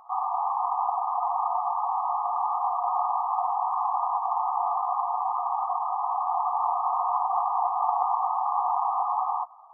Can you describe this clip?
dark ambient high pitch tone scifi
pitch, scifi, processed